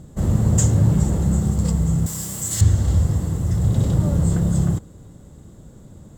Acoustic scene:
bus